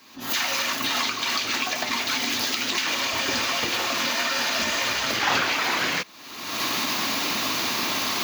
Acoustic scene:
kitchen